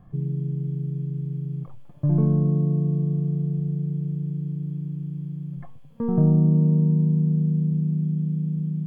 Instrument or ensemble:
electric guitar